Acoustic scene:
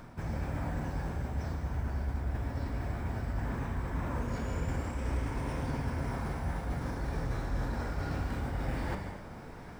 residential area